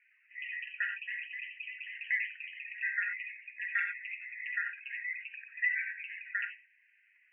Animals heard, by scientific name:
Boana bischoffi, Leptodactylus latrans, Sphaenorhynchus surdus